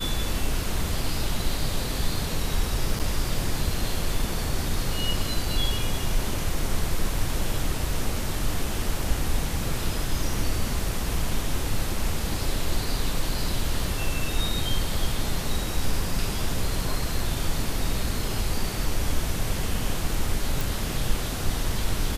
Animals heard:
Common Yellowthroat, Hermit Thrush, Ovenbird, Winter Wren